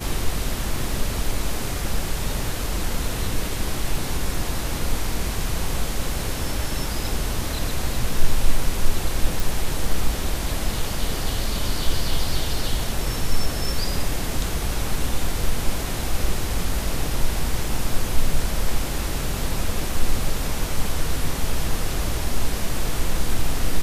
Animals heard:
Black-throated Green Warbler, Ovenbird, Red Crossbill